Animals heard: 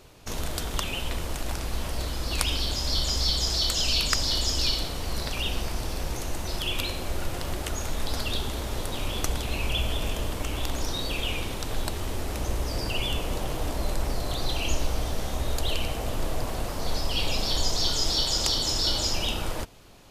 Black-capped Chickadee, Black-throated Blue Warbler, Ovenbird, Red-eyed Vireo, Rose-breasted Grosbeak